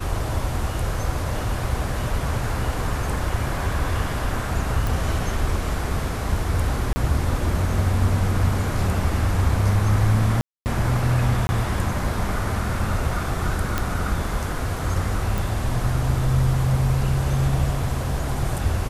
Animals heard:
American Crow